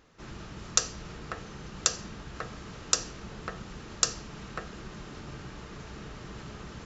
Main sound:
valve